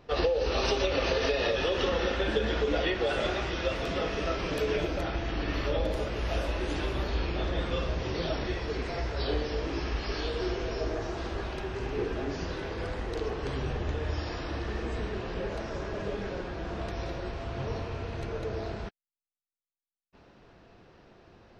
athens art installation
Athens, visual art installation